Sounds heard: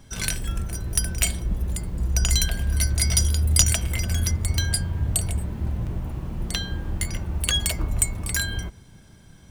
wind chime, chime, bell